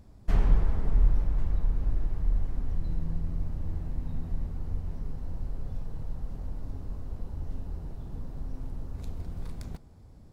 Slamming shut and opening a huge metal warehouse door on rollers. Metal on metal sounds, with huge boom at the end.
Sound Devices 722
Behringer ECM 800
door, field-recording, metal, open, phoenix, shut, slam, urban, warehouse